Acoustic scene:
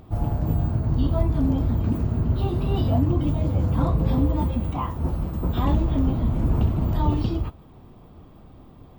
bus